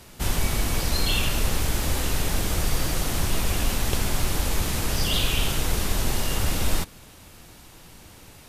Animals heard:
Hermit Thrush, Red-eyed Vireo